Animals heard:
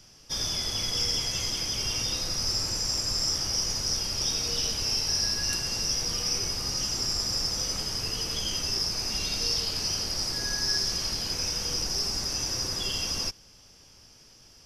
Boat-billed Flycatcher, Buff-throated Saltator, Chestnut-winged Foliage-gleaner, Striped Cuckoo, Undulated Tinamou, White-winged Becard